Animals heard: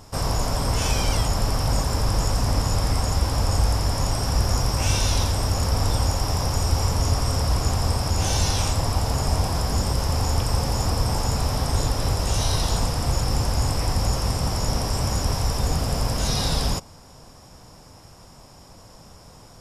Gray Catbird